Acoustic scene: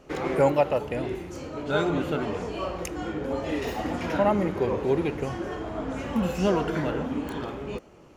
restaurant